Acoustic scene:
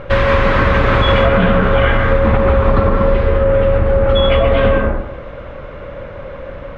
bus